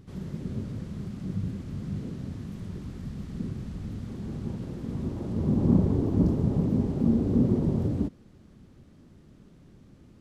Thunder-H2-without-windstoper
Nagranie wykonane podczas burzy nad Warszawą 19 lipca 2015 roku bez użycia włochacza zasłaniającego mikrofony.
field-recording, nature, storm, weather, wind